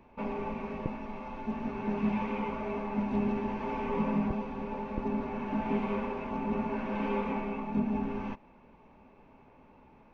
Contact Mic SDR Bridge Traffic Barrier 04
This is a collection of sounds gathered from the SDR Bridge in Newport, UK.
I had the chance to borrow a contact microphone from a very generous and helpful friend of mine.
Having not used one before, I could not believe the amount of micro sounds it picked up from my finger movements. Movements I couldn't even feel myself make. So I apologise in advance for the light tap every now and again. Still quite interesting to listen to and know where to scout for next time.